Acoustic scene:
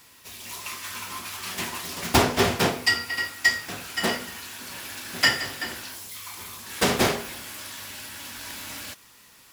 kitchen